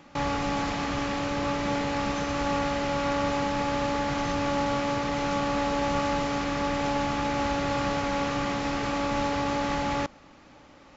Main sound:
fan